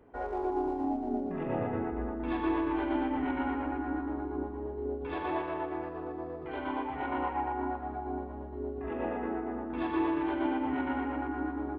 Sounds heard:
piano, keyboard (musical), musical instrument, music